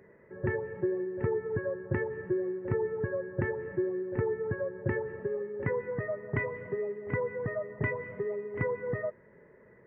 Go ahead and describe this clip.
Simple mellow electric guitar arpeggiation
arpeggiation, electric, guitar, rhythm-guitar